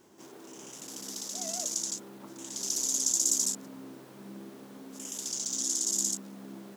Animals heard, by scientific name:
Chorthippus biguttulus